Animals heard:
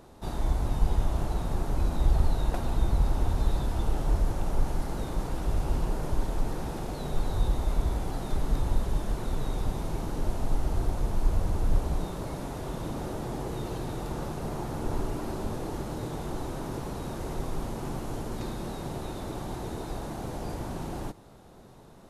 Red-winged Blackbird